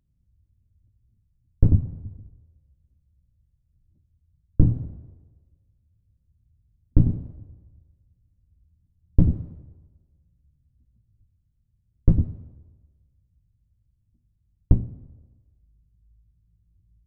Wood Hit 01 Under Water
The file name itself is labeled with the preset I used.
Original Clip > Trash 2.
bang, percussion, scary, trashed